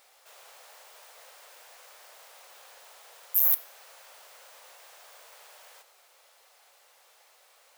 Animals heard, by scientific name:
Isophya tosevski